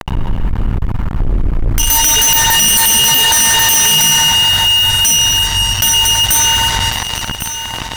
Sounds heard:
bell